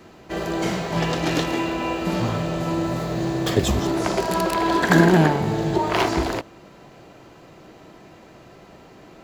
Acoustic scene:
cafe